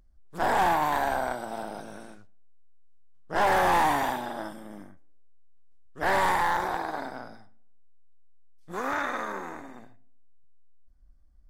Angry Man
I burnt my food today. Then there was annoying music in the courtyard. ARRRGH!
Recorded with Zoom H2. Edited with Audacity.
ARGH, grumpy, hating, male, roar, shout, violence